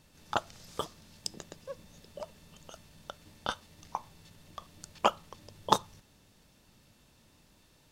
Male Choking 1
Male Choking: a young adult male coughing, choking and struggling to breathe while being choked.
This was originally recorded for use in my own project but I have no issues with sharing it.
man, breathing, vocal, human, coughing, choking, voice, reaction, male, breathe, cough